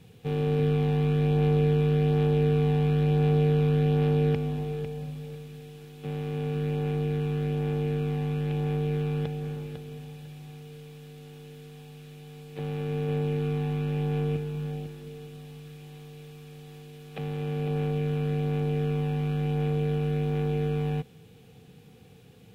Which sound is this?
Distorted guitar rumble.
Recorded on band repetition.
We recorded our compositions to listen it by side. This is just some rumbles on the start and end of records.
electric, rumble